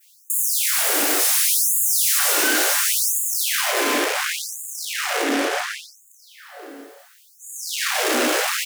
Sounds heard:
vehicle